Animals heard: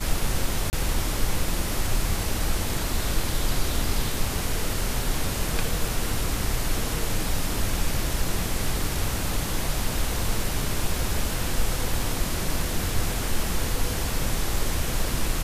Ovenbird